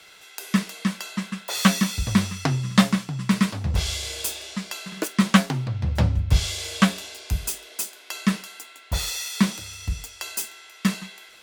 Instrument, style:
drum kit, rock